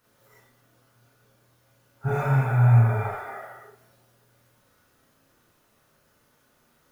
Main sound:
sigh